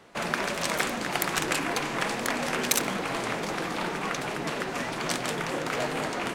Soundscape. Mix recording of unveiling a new product. Applause, background chat and plenty of cameras clicking. No speech included but you can add some yourself by editing this recording.
I have used these sounds: